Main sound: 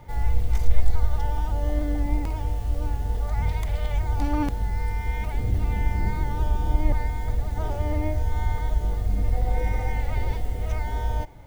mosquito